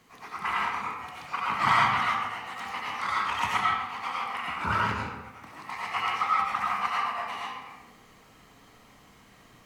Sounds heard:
dog, domestic animals and pets, animal